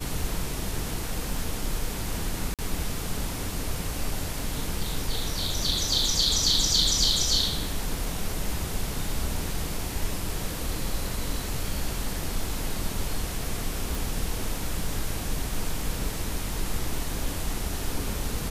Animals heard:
Ovenbird, Winter Wren